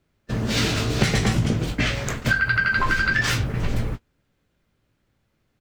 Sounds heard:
phone ringing